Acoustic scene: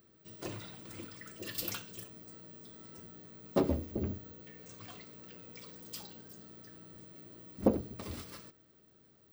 kitchen